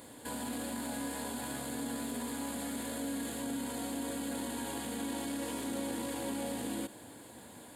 More blurred atmospheric sounds from female vocal recordings.